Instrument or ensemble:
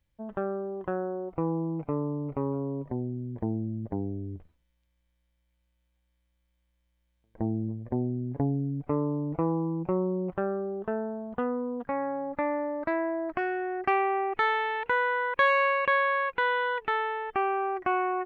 electric guitar